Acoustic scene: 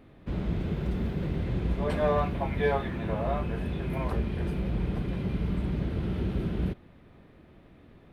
subway